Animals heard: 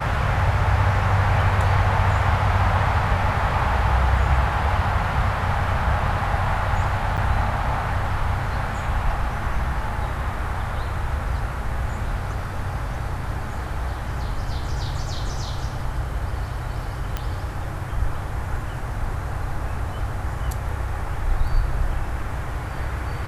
Gray Catbird, Ovenbird, unidentified bird